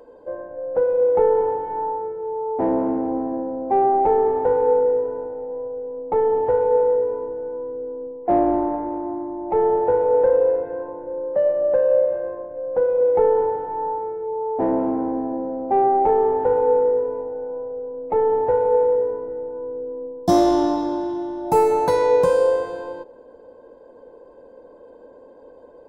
Twlight Piano loop
film, harmony, music, sleep, atmosphere, piano-loop, song, movie, cinematic, forest, sample, Piano, atmospheric, moon, dramatic, loop, midnight, low-fi, serenity, orchestra, fairy, cello, peace, suspense, video-game, dark, moonlight, strings, fantasy, ambient